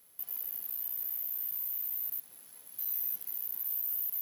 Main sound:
sneeze